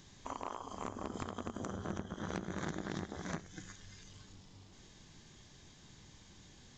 beer can open
A can of beer opened and poured into a glass.